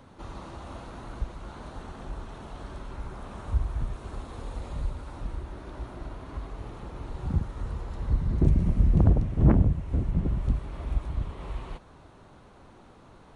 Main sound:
stream or river